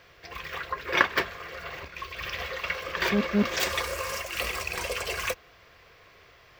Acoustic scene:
kitchen